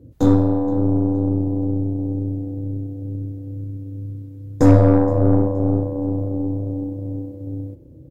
test my recorder by cellphone and pot cover